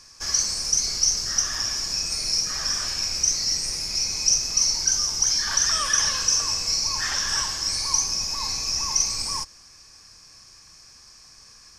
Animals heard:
Black-tailed Trogon, Long-billed Woodcreeper, Mealy Parrot